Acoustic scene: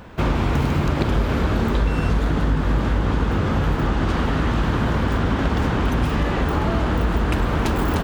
residential area